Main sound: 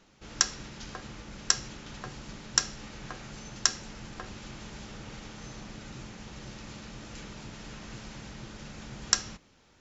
valve